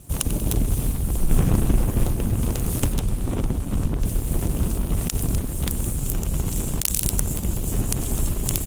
A small gasoline fire recorded with a stereo microphone.
burning, flame, fire